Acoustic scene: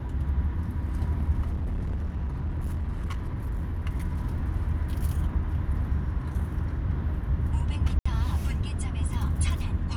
car